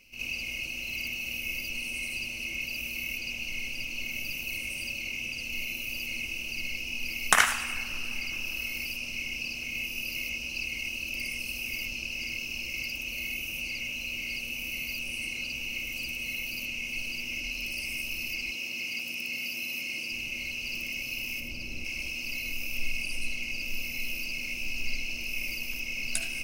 This is a recording of the great outdoors. Some critters sang a song for me after a performance at an outdoor theater in Wisconsin.